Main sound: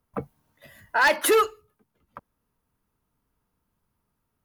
sneeze